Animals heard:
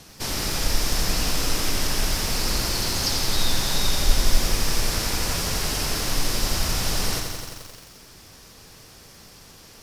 Mountain Chickadee, Yellow-rumped Warbler